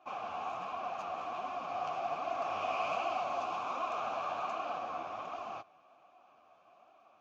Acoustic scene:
street